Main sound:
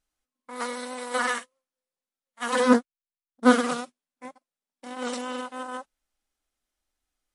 insect buzz